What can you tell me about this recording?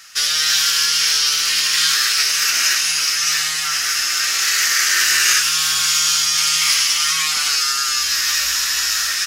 Electric razor shaving a face
electric, razor